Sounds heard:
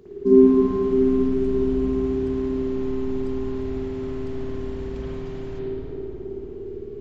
mallet percussion, percussion, musical instrument, music